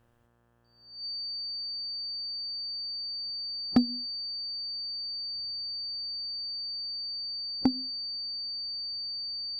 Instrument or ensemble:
electric guitar